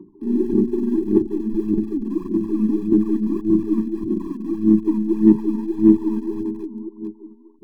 Patch #34 - Higher pitched version of Organ A3. >> Part of a set of New Age synths, all made with AnologX Virtual Piano.